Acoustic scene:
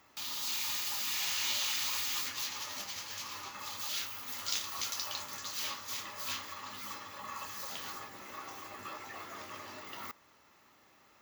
restroom